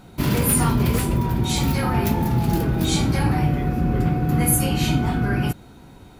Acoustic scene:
subway